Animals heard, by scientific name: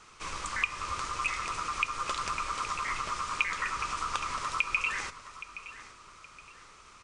Boana bischoffi, Rhinella icterica, Sphaenorhynchus surdus